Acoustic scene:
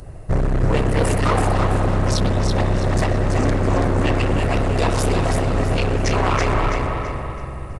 car